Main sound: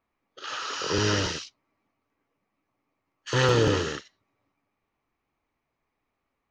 sniff